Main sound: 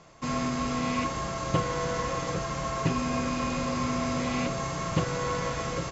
slide rail